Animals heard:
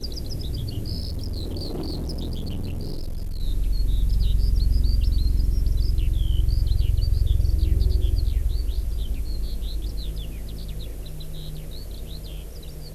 Eurasian Skylark